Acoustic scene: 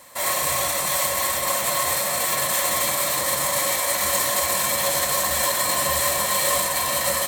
restroom